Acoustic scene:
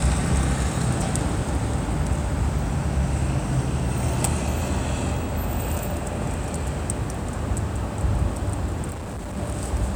street